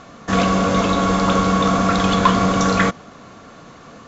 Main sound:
pump